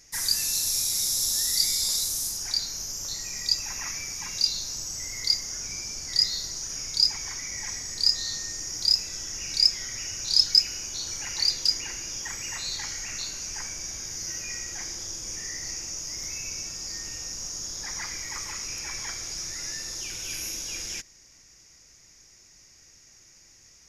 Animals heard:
Black-faced Antthrush, Buff-breasted Wren, Hauxwell's Thrush, Russet-backed Oropendola, unidentified bird